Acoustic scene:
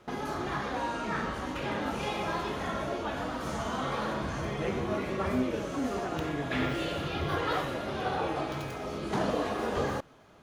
crowded indoor